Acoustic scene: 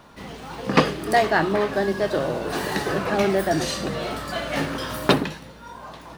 restaurant